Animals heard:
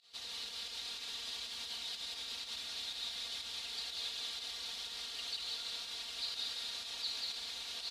American Goldfinch